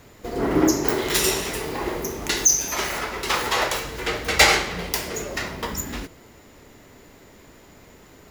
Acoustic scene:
restaurant